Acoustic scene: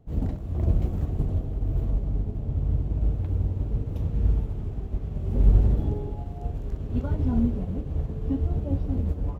bus